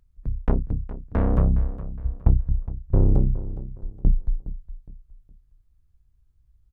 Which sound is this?
analog metallic bass to combining on your production.
Master Key: C
bass, clean, metallic